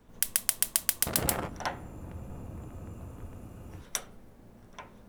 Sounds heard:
fire